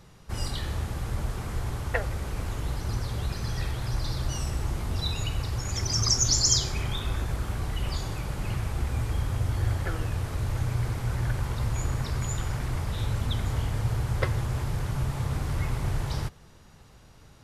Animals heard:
Chestnut-sided Warbler, Common Yellowthroat, Gray Catbird, Song Sparrow